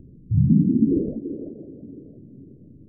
HITS & DRONES 14
Sound, broadcasting, Fx